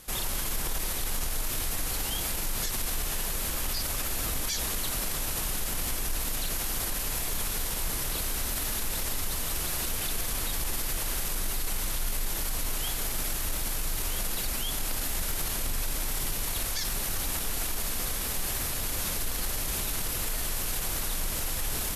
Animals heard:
Hawaii Amakihi, House Finch